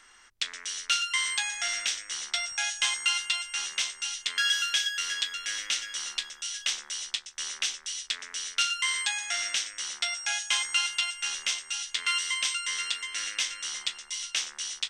mobile phone ringtone
I very annoying ringtone I recorded for a stage play.